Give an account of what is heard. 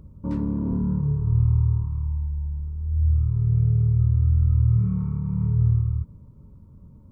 Processing of a vocalization that originally resembled a didgeridoo.